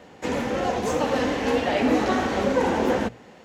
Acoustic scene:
crowded indoor